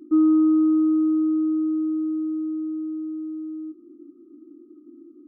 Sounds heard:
mallet percussion, percussion, musical instrument, music